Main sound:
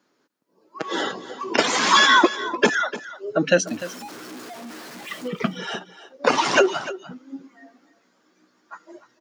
cough